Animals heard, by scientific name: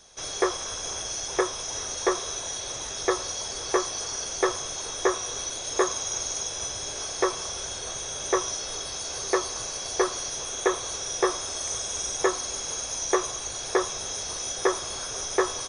Boana faber